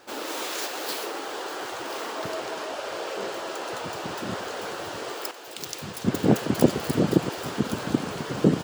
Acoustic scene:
residential area